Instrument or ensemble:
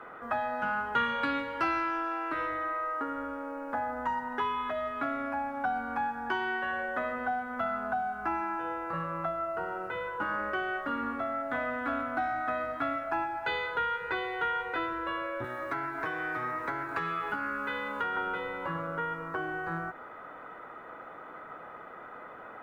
solo piano